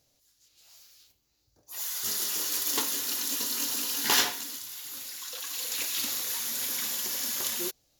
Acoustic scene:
kitchen